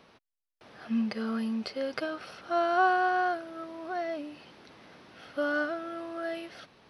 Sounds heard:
female singing, singing, human voice